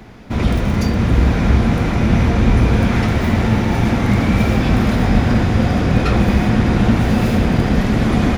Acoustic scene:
subway